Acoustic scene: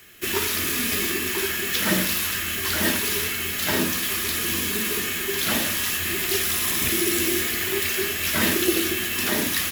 restroom